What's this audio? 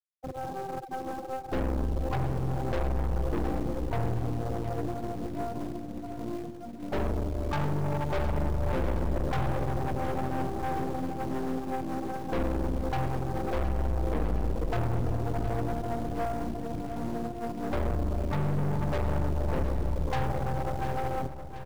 Thank you for listening.
My recording studio is basically a computer with a controller keyboard and a MK3 Micro. All sounds and instruments are created with Virtual Studio Technology (VST) plugins. I do my best to master the recordings I upload, but some of the older recordings lack mastering.
Sound library: Native Instruments KOMPLETE 13 ULTIMATE Collector’s Edition. U-He Diva.
Sequencer: Native Instruments Maschine or Waveform.
Mastering: iZotope plugin.
This results in a high-pitched squeaking sound in the audio.